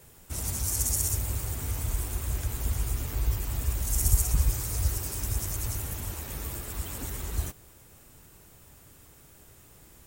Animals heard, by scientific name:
Pseudochorthippus parallelus